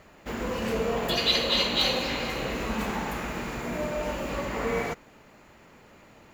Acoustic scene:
subway station